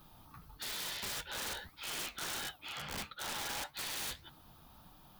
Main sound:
sniff